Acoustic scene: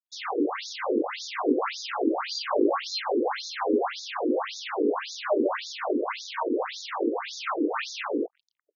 subway